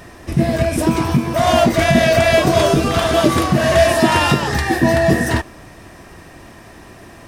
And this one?
protesta monsanto 04 - chile-bio
Varios cánticos en contra del gigante de las semillas transgénicas. Conversaciones, intrumentos de percusión,
aplausos, silbatos.
habla animadora y animador
aqui monsanto es chile-bio
fuera monsanto, fuera transnacionales
semilla si, monsanto no
no queremos que la muerte llegue a nuestra mesa
baquedano, batucada, cantos, chile, crowd, monsanto, park, parque, percusiones, plaza, protest, protesta, santiago, sing